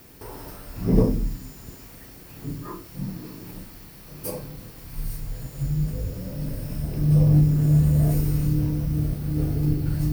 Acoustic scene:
elevator